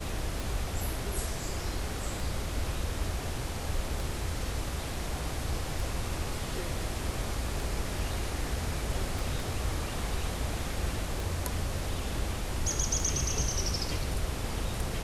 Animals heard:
Downy Woodpecker